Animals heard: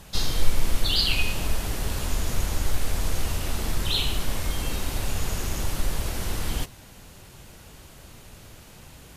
Black-capped Chickadee, Hermit Thrush, Ovenbird, Red-eyed Vireo